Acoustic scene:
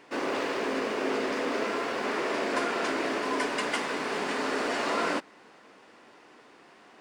street